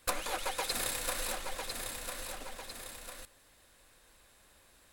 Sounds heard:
car, motor vehicle (road), vehicle